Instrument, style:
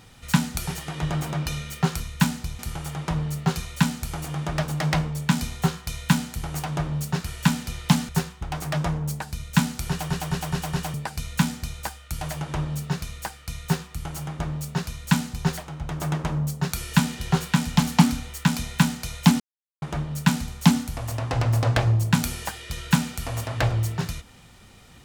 drum kit, latin